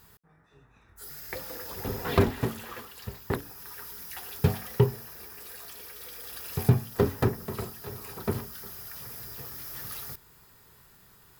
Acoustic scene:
kitchen